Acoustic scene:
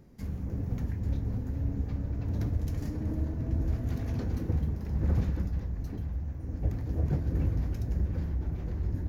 bus